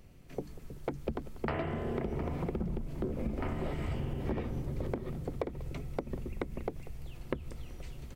Contact mic on a door with a spring